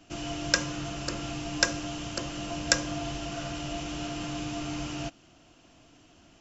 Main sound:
valve